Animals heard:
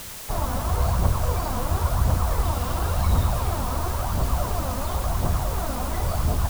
Gray Catbird, Red-winged Blackbird